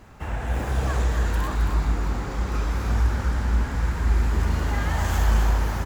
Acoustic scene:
street